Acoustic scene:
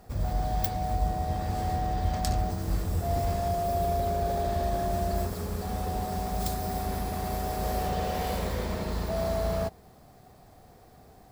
car